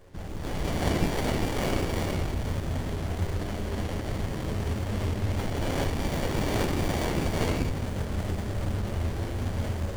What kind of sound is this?
Chirping Birds 2008
Chirping Birds at my home in Arkansas.
birds, chirping